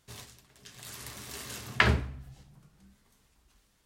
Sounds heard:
wardrobe drawer open close